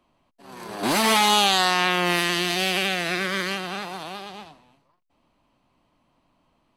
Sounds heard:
motorcycle, motor vehicle (road), vehicle